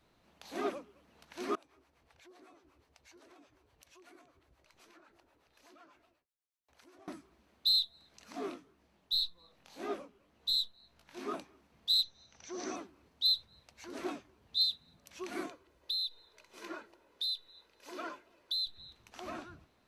Martial Arts U.S. Army Training
Soldiers training hand to hand combat. First a version without whistles, then the original version with the trainer's whistle.